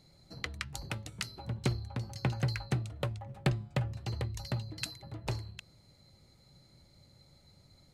Trash drumming at Sark Roots Festival 2016 (pt9)
Trash drumming at Sark Roots Permaculture Festival 2016.
Recording of a set of interesting recycled objects mounted on scaffolding in the middle of the festival site. Recorded whilst festival was in full swing around the wildly improvising (mostly) amateur drummers on Saturday night
Recorded with a Tascam DR-40 portable recorder. Processing: EQ, C6 multi-band compression and L3 multi-band limiting.
Drumming, Festival, Roots, Sark, Trash